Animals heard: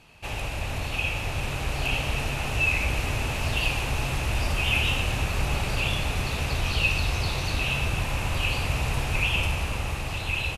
Ovenbird, Red-eyed Vireo